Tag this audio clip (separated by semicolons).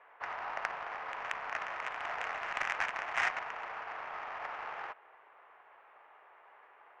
cigarette; lighter; smoking; tobacco